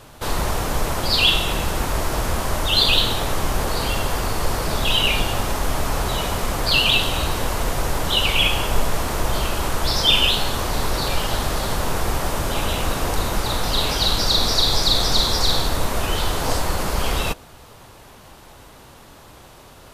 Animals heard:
Ovenbird, Red-eyed Vireo